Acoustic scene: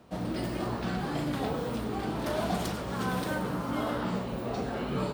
crowded indoor